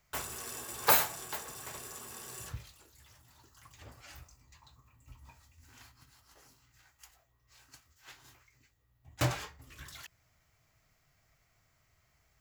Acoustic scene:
kitchen